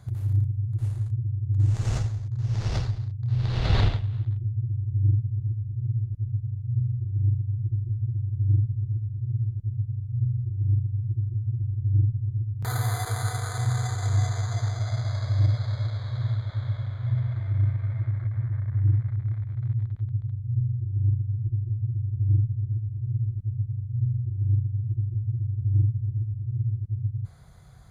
Abstract sounds created by Doug Nottingham for Richard Lerman's Sections realization using Apple Logic, Moog Voyager and .com synthesizers.